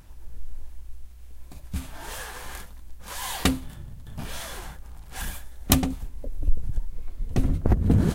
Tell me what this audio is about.
Push-up blinds on a window being open and shut, occasionally rattling against the frame
blind, blinds, rattle, window, pane, open, clatter